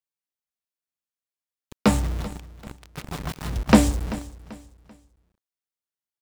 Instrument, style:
drum kit, funk